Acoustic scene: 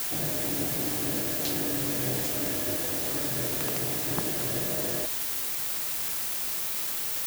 elevator